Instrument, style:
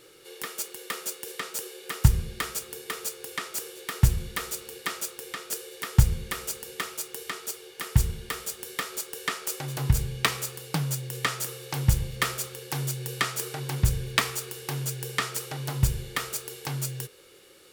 drum kit, afrocuban